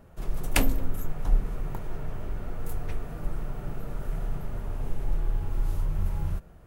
Group B F-FieldRec
Field Recording for the Digital Audio Recording and Production Systems class at the University of Saint Joseph - Macao, China.
The Students conducting the recording session were: Man, Ming Shuk Fan; Ip, Chibi Weng Si; Lai, Katy Chi Kei; U, Erik Chi Fong
field-recording, garden, macao, soundscape